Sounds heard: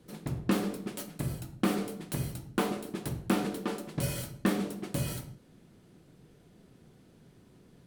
drum, drum kit, percussion, musical instrument, music